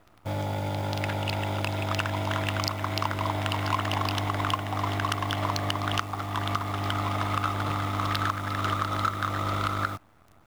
This sound is created with a record of a working coffee machine. I have applied a noise reduction, compression and normalize effect on the sound to make it clearer and eliminate the noise on it.
Then, I cut the introduction/outroduction and create a fade in/out.
Typologie de Schaeffer :
V’ - Pour le début du son avec l’impulsion
X - Pour le bruit de fond de la machine étant en marche
V’’ - Pour le bruit du café qui coule tout au long de l’enregistrement
Morphologie de Schaeffer :
Masse : son cannelé
Timbre harmonique : Terne
Grain : Le grain est assez rugueux
Allure : Le son est composé du vibrato de la machine
Dynamique : l’attaque est violente
Profil mélodique : Les variations sont plutôt glissantes
Profil de masse : /